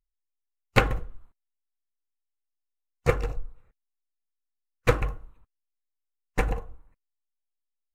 dropping a longboard on a carpet floor
MUS152, carpet, dropping, floor, longboard